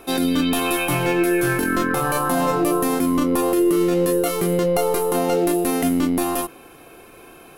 Loop 1- awhile away
A loop i created from another creation of mine.
Here is the original creation by JCG Musics USA
alternative, loop, music